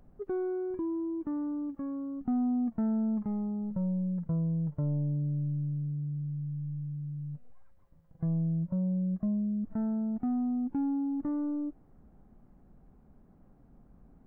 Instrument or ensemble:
electric guitar